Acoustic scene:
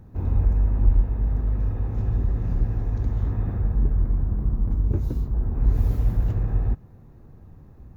car